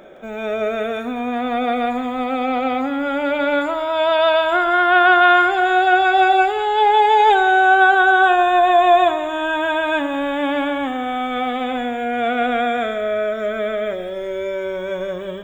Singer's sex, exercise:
male, scales